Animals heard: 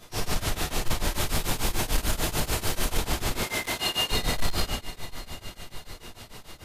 Hermit Thrush